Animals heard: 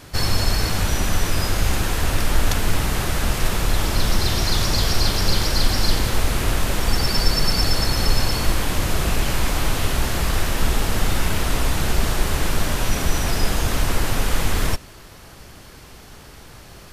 Black-throated Green Warbler, Dark-eyed Junco, Ovenbird